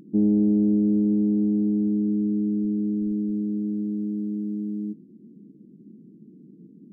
this is set of recordings i made to sample bass guitar my father built for me. i used it to play midi notes. number in the filename is midi note.
bass, electric, guitar, tone